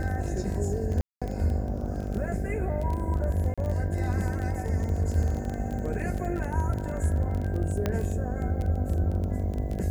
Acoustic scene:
car